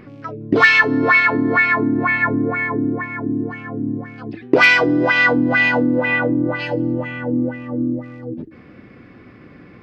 Wah-wah on stratocaster guitar. Recorded using Line6 Pod XT Live.